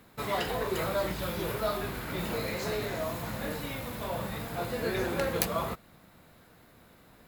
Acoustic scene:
restaurant